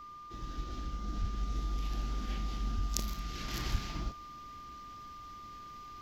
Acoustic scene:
elevator